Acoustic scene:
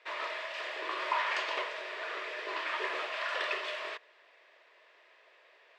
restroom